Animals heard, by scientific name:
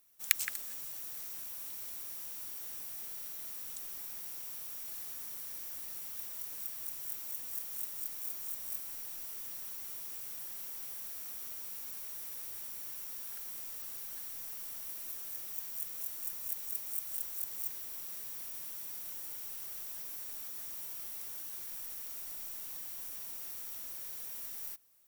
Pseudochorthippus parallelus